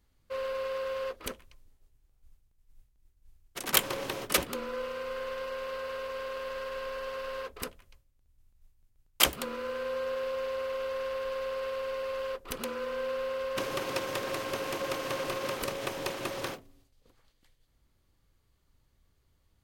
Scanner Init-edit
This is a collection of sounds from a sampling session of my new scanner/printer combo. There are lots of percussion snaps, and motors/servos winding up. The same basic procedures are more or less repeated in several mic positions (front, back, side) so some sounds are more articulated than others. Recorded with an Edirol R-09